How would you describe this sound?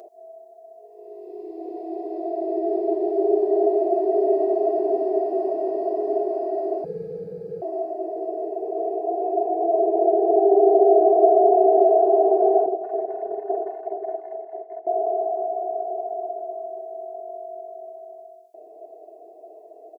LAYERS 004 - 2 Phase Space Explorer is an extensive multisample package containing 73 samples covering C0 till C6. The key name is included in the sample name. The sound of 2 Phase Space Explorer is all in the name: an intergalactic space soundscape. It was created using Kontakt 3 within Cubase and a lot of convolution.